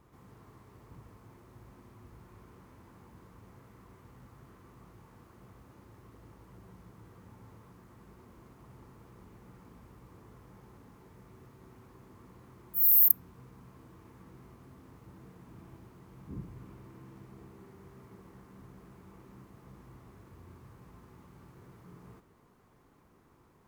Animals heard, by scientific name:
Poecilimon sanctipauli